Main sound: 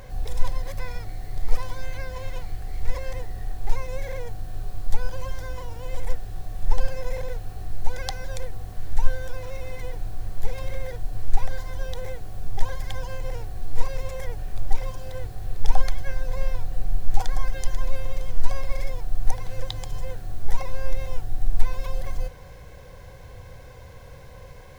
mosquito